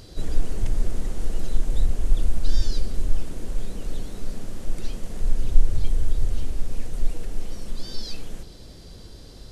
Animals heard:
Hawaii Amakihi